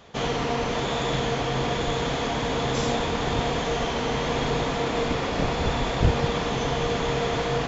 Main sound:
fan